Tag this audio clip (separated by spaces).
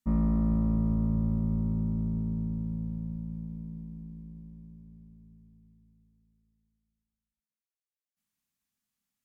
Ableton-Bass Ableton-Loop Bass Bass-Groove Bass-Loop Bass-Recording Bass-Sample Bass-Samples Beat Compressor Drums Fender-Jazz-Bass Fender-PBass Funk Funk-Bass Funky-Bass-Loop Groove Hip-Hop Jazz-Bass Logic-Loop Loop-Bass New-Bass Soul Synth Synth-Bass Synth-Loop